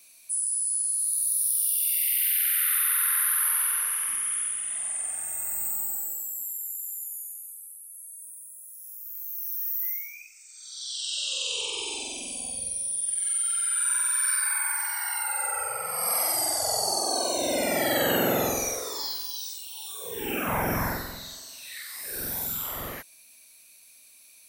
Fun with Bitmaps & Waves! Sweet little program that converts bitmap photos into sound! Added some reverb and stereo affects in Ableton.
ambiance, ambience, ambient, atmosphere, background, bitmaps-and-waves, electronic, image-to-sound, sci-fi, soundscape, trees